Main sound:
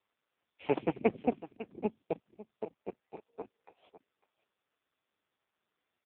laughter